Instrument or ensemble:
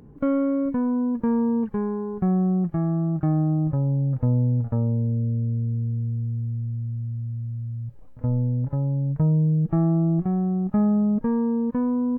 electric guitar